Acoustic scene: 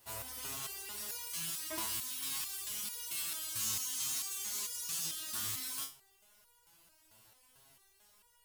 restroom